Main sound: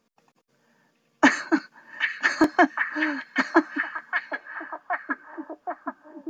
laughter